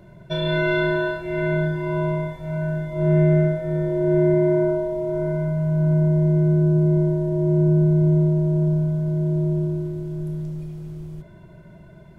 Project Orig
Took a 7 1/2 saw blade and taped it while recording, cut out background noise, and adjusted the dynamics. Hope someone has some use for this.